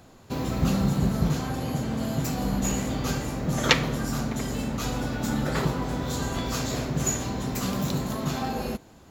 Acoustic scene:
cafe